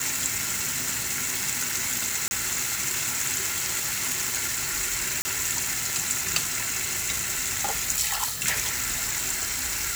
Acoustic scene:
kitchen